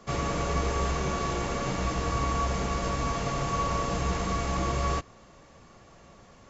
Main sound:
fan